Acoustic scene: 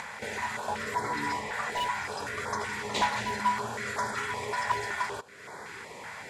restroom